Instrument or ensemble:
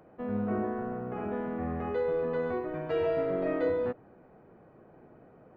solo piano